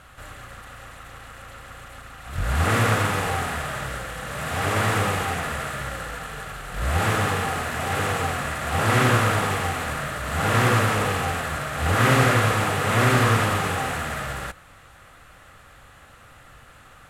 Henkilöauto, kaasutus / A car revving, Lada 1500 Combi, a 1981 model
Lada 1500 Combi, vm 1981. Käynnistys, kaasuttelua, moottori sammuu. Äänitetty auton edestä.
Paikka/Place: Suomi / Finland / Karkkila
Aika/Date: 03.10.1983
Auto, Yleisradio, Field-Recording, Autot, Autoilu, Finnish-Broadcasting-Company, Suomi, Tehosteet, Finland, Motoring, Soundfx, Yle, Cars